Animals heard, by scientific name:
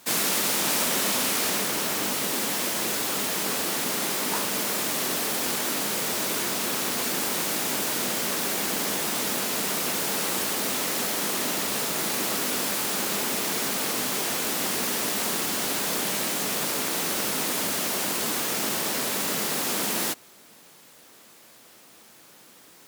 Chorthippus biguttulus